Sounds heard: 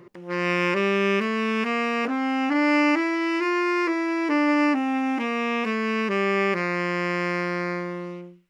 wind instrument and woodwind instrument, musical instrument, music